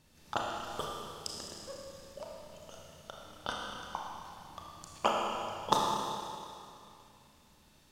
Male Choking 1
Male Choking: a young adult male coughing, choking and struggling to breathe while being choked.
This was originally recorded for use in my own project but I have no issues with sharing it.
man, breathing, vocal, human, coughing, choking, voice, reaction, male, breathe, cough